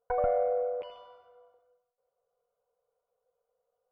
GUI Sound Effects 073
GUI Sound Effects
Beep, Design, Interface, GUI, Game, Menu, Sound, Effects, SFX